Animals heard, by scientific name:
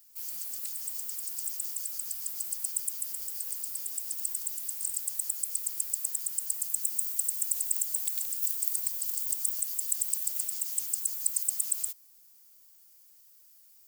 Decticus albifrons